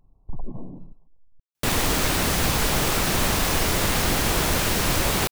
explosion asteroid2
An explosion sounds for a retro style asteroid game...maybe. Who knows what I was doing.
8-bit, arcade, chippy, lo-fi, retro, video-game